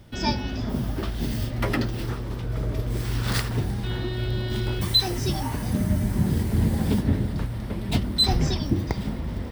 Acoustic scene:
bus